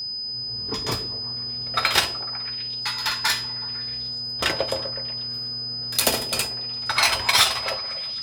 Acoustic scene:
kitchen